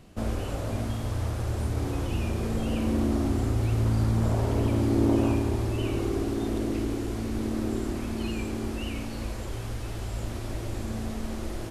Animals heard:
American Robin